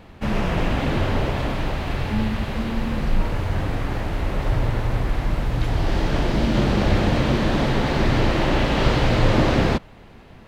Hotel do Mar 2012-5
Hotel do Mar,Sesimbra, Portugal 19-Aug-2012 23:10, recorded with a Zoom H1, internal mic with standard windscreen.
Ambiance recording.
Everybody seems to have gone to bed now. There is no noise comming from the street or the hotel bar. You can hear me walking away from the recorder in the my room balcony, gettting into the room and closing the door. My wife is in the room watching TV (you can briefly hear the TV when I open the balcony door to go to the room).
ambiance, August, balcony, closing-door, footsteps, hotel, night, Portugal, quiet, sea, Sesimbra, Summer, waves